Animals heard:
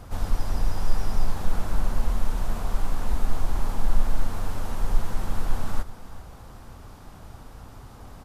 Yellow-rumped Warbler